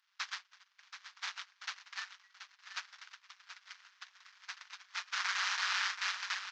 The recording was made on 30. 05. 2022. in Budapest, Liszt Ferenc International Airport. Not the best quality but usable.